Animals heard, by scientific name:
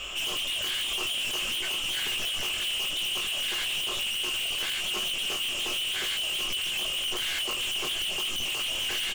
Boana bischoffi, Boana faber, Leptodactylus latrans, Physalaemus cuvieri, Scinax perereca